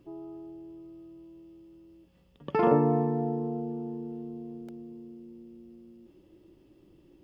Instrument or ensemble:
electric guitar